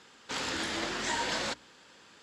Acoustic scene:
street